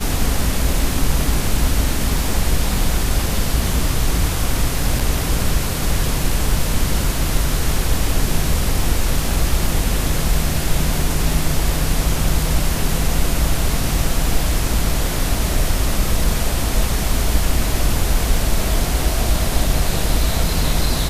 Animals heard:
Ovenbird